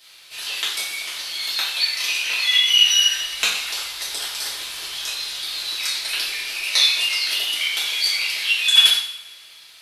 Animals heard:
Iiwi, Red-billed Leiothrix